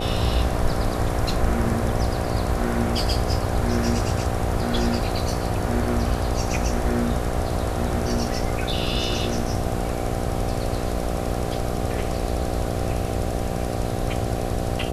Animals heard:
American Goldfinch, Red-winged Blackbird